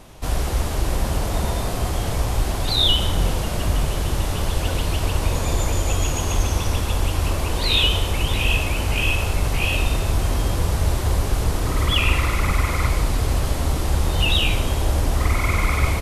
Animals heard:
Downy Woodpecker, Great Crested Flycatcher, Yellow-throated Vireo